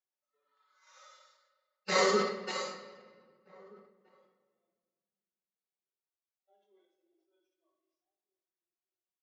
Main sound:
cough